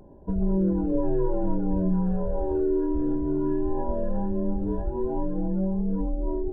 An unidentified space cruiser sweeps down and inspects the runway on planet Dune. The cruiser hovers for a while high above the spice minings then make a last sweep, accelerates and disappears rapidly.
surveillance, Dune, spaceship